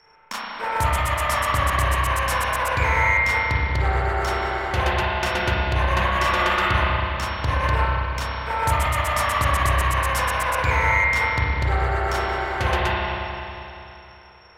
Dog Melody (funny loop)
Dog barking melody with drums.
I did this with a midi sequencer application.
Tempo: 122 bpm
I hope you will enjoy it!
barking, drums, funny, silly, sound-effects